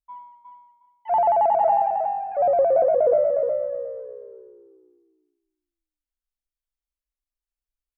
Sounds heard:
telephone, alarm